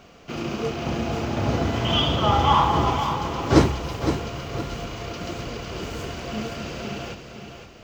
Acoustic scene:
subway